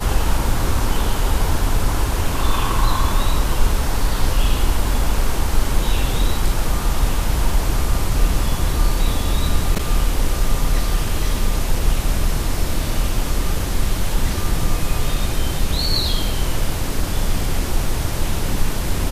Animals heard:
Eastern Wood pewee, Hairy Woodpecker, Hermit Thrush, Red-eyed Vireo